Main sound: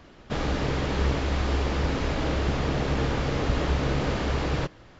fan